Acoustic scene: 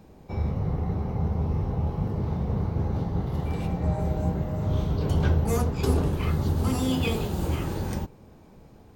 elevator